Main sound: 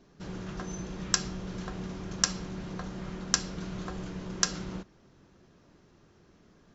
valve